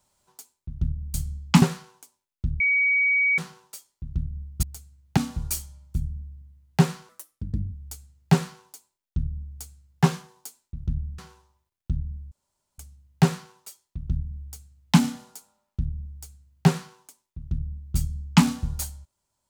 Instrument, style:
drum kit, hiphop